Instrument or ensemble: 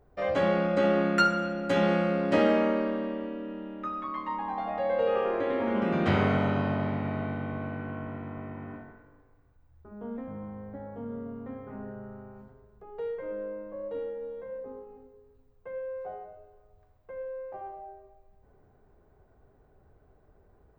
solo piano